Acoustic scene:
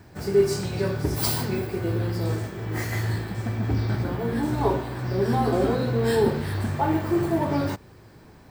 cafe